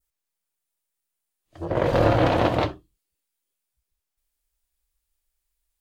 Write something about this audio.
15 odsunuti zidle
Move the chair.
skola, push, school, odsunout, move, pushing, posunout, classroom, class, chair, zidle